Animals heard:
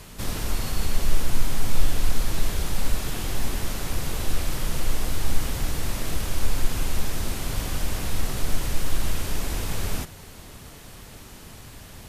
Black-throated Green Warbler